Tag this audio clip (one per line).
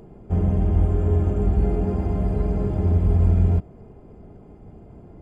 divine
smooth
dreamy
evolving
pad
artificial
soundscape
ambient
drone